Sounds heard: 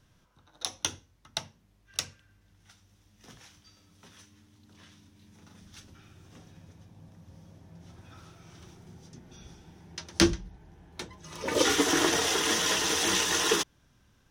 door open close, footsteps, light switch, toilet flushing